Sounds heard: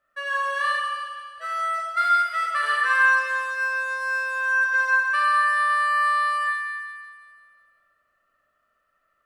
harmonica, musical instrument, music